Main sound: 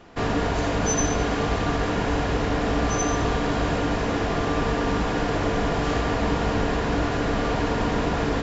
fan